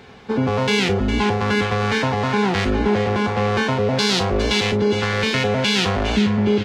Psychedelic riff made by myself with FL studio 12 as the DAW and Hive as the vsti. Bionic Delay.
Comments is greatly appreciated!